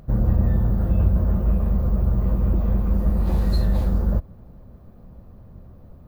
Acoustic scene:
bus